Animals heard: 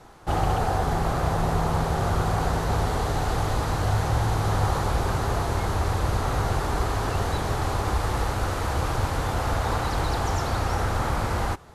Belted Kingfisher, Yellow Warbler